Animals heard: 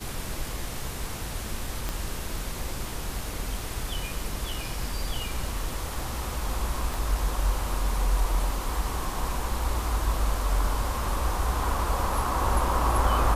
American Robin